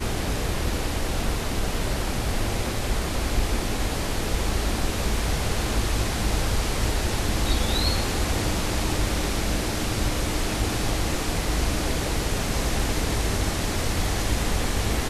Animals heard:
Eastern Wood-Pewee